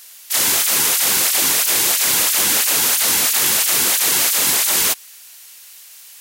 ind white noise flange
Independent channel stereo white noise created with Cool Edit 96. Flanger effect applied.
flanger, stereo, white, noise